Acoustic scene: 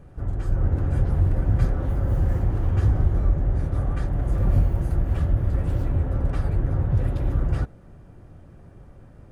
car